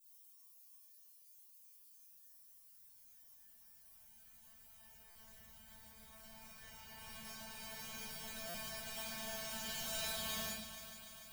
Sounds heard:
vehicle